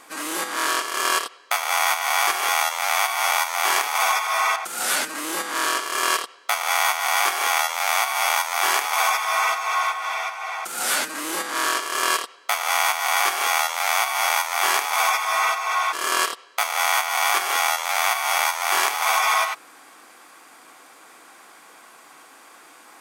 fx teken-21
delay, effect, fx